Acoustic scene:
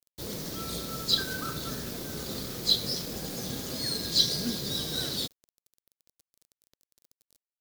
park